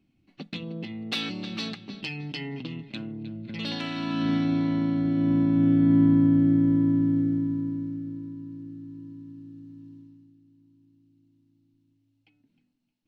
Electric guitar riff jingle
Short electric guitar riff.
Audacity, AKG P 220, ALESIS iO4, ordinary room space.
electric, guitar, riff, jingle